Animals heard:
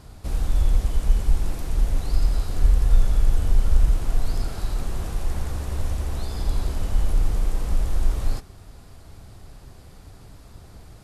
Black-capped Chickadee, Eastern Phoebe